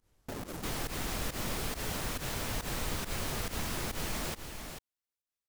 Simple retro video game sound effects created using the amazing, free ChipTone tool.
For this pack I selected the BOOM generator as a starting point.
I tried to stick to C as the root note. Well, maybe not so much in this one..
It's always nice to hear back from you.
What projects did you use these sounds for?